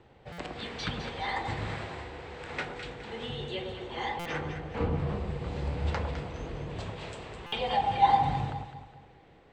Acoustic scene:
elevator